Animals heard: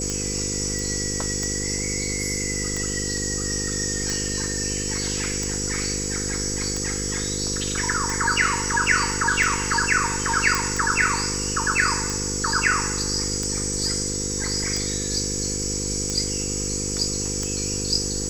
Rufous-fronted Antthrush, Thrush-like Wren, Yellow-rumped Cacique